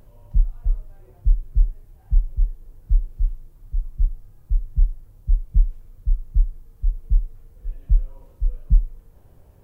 BLODIGT AT19 1
I created this sound by mistake actually. I just started to beat the boom with my fingers during a break of a film recording. I thought it sounded somewhat of a heartbeat. Made with a semi-long fiberglass boom, MKH60 and a SoundDevices 744T HD recorder. There is quite a lot of low freaquences in this sample, so poor headphones do not make this sample justice.
heartbeat, experimental-heartbeat